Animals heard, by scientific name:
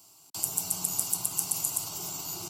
Microcentrum rhombifolium